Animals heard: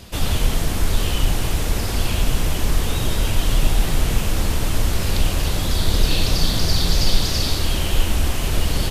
Ovenbird, Red-eyed Vireo